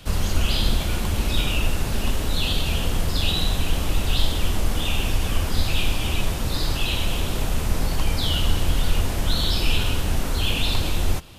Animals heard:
Red-eyed Vireo